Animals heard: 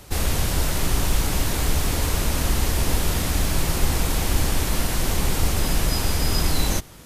Black-throated Green Warbler